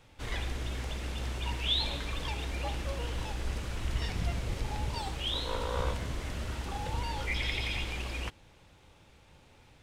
assorted birds recorded at St. Marks Wildlife Refuge in north Florida - morning, March 17, 2015
I just used a Sansa Clip + MP3 player to record, & edited on a Traction T-3 DAW. I normalized, added a touch of verb & ran it through a mastering plug